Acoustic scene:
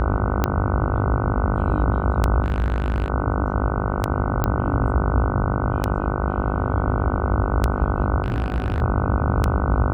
car